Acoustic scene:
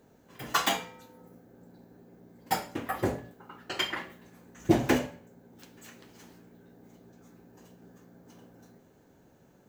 kitchen